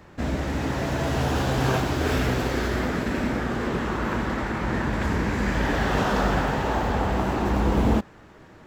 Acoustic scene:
street